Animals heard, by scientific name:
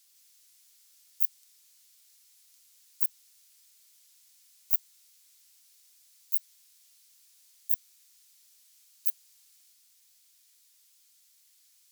Phaneroptera falcata